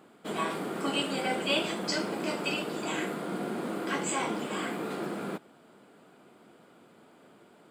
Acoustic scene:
subway